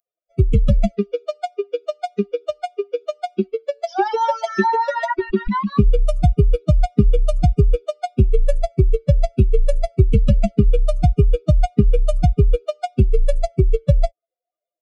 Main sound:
cowbell